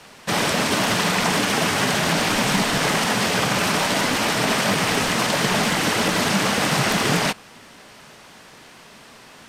Rainy river in the forest
Close up recording of river near Hora sv. Šebestiána in Czech Republic. It was at night, it was about to rain and it was a bit crazy, yeah.
First sound here, so hope it is not that bad. Recorded by Samson Q7 mic, M-Audio interface an Ableton Live.
No additional processing applied.
rain, River